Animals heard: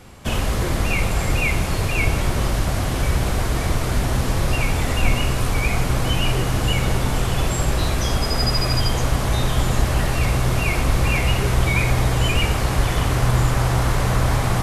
American Robin, Song Sparrow